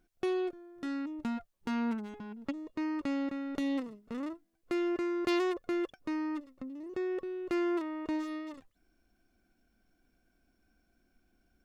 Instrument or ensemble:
acoustic guitar